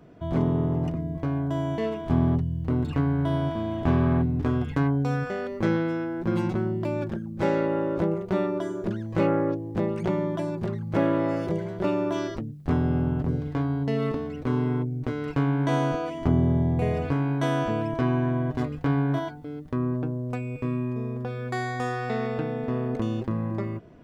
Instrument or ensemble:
acoustic guitar